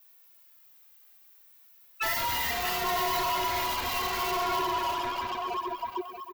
Ghost Scare Vintage
CONJURING
HORROR FX SPOOKY CREEPY AMBIENCE
Just send me a link of your work would love to see them :)
Horror, Effect, FX, Creepy, Sound, Scare, Fantasy, Spooky, Piano, Scary, Jump, Eerie, Ambience, Ghost, Atmosphere